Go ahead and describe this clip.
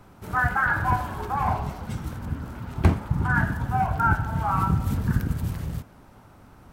city sounds of selling overwinter vegatables
Dec 8, 2016.
Recorded in NorthEast China, with my Samsung Galaxy S7
china, city, field-recording, people, selling, voice, winter